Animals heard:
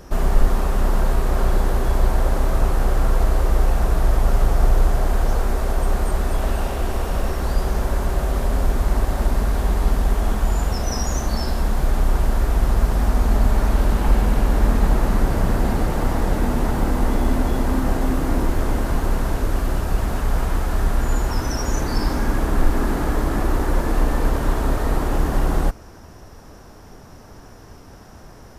Black-throated Green Warbler, Blackpoll Warbler, Blue Jay, Brown Creeper, Red-winged Blackbird